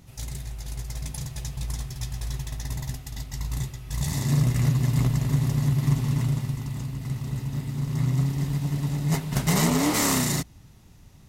ford mustang v8 rear 2
engine, v8